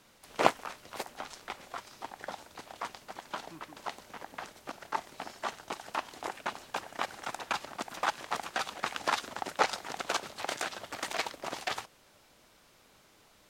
Horses walking on a gravel road in the PaloAlto hills.
Hooves, Horses, Hoofbeats